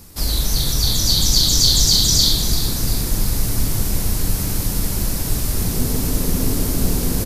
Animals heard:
Black-throated Green Warbler, Ovenbird